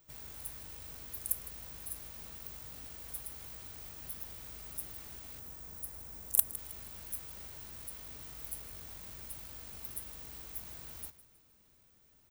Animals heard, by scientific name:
Parasteropleurus martorellii